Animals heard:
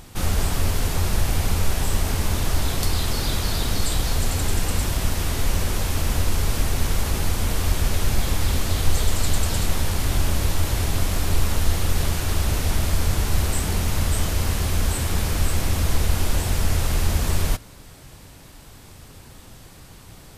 Ovenbird